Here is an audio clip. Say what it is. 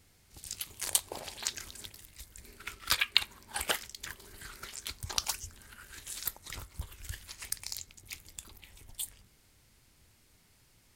Some gruesome squelches, heavy impacts and random bits of foley that have been lying around.